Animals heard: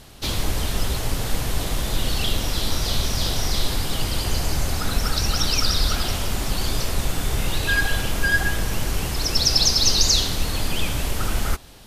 American Crow, Blackburnian Warbler, Blue Jay, Chestnut-sided Warbler, Eastern Wood pewee, Ovenbird, Red-eyed Vireo